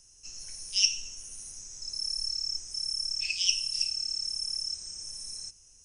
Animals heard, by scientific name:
Dendropsophus minutus